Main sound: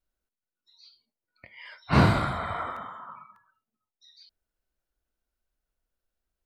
sigh